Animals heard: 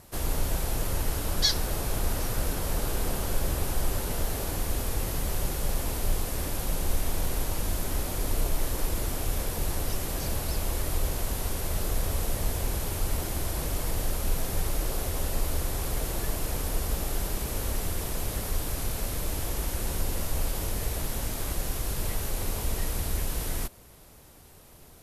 Hawaii Amakihi